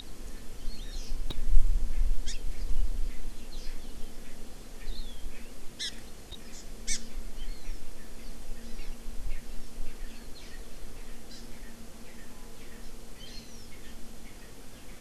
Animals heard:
Erckel's Francolin, Hawaii Amakihi